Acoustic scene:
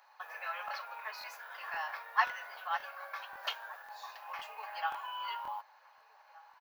car